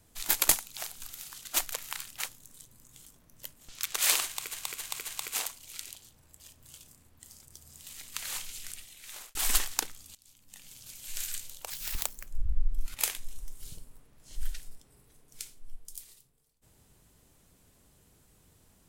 Walking on the forest crushing twigs and leaves .